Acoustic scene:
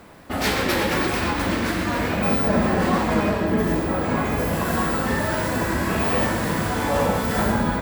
cafe